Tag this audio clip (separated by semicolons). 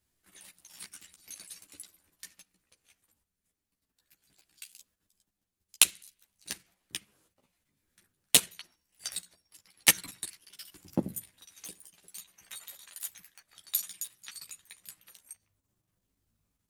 pieces; glass; shards